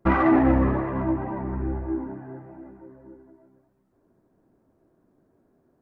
warm basssynth 4102
Just something that gives one the same comfortable, warm feeling when listening to it. I have tried to obtain a synthbass sound which is warm and slightly overdriven. Listening and watching the video on the link, I wanted something that sounded like it was coming from vintage speakers and valve based synths.These samples were made using Reason's Thor synth with 2 multi-wave oscillators set to saw. Thor's filter 1 was set to 18dB Low pass, Thor's waveshaper was used to provide a touch of soft clip followed by Filter 2 also set to low pass.
analogue, vintage, synth-bass, warm, synthbass